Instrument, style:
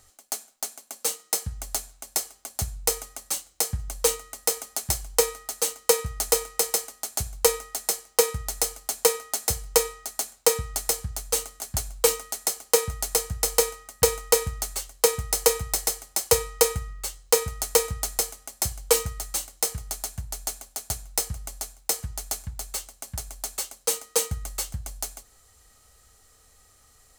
drum kit, afrocuban